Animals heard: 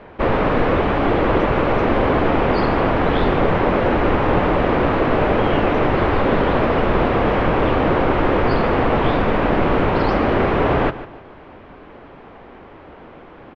Dusky Flycatcher